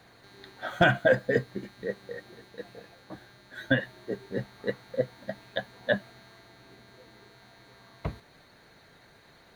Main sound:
laughter